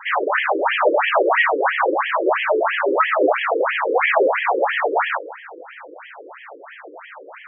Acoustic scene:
subway station